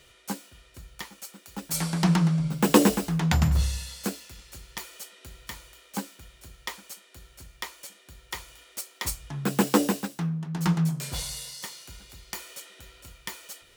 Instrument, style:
drum kit, latin